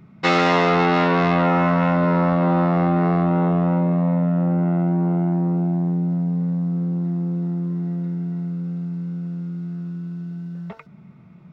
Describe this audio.
Two octaves of guitar power chords from an Orange MicroCrush miniature guitar amp. There are two takes for each octave's chord.
amp, chords, distortion, guitar, miniamp, power-chords